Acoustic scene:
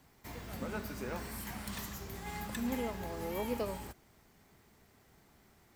restaurant